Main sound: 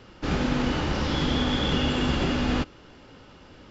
slide rail